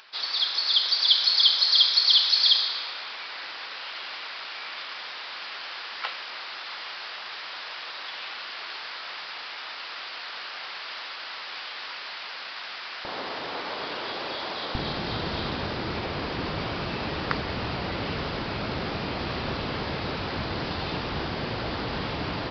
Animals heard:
Ovenbird